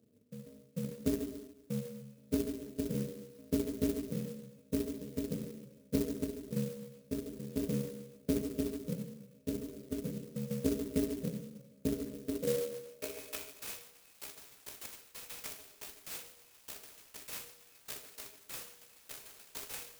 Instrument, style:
drum kit, rock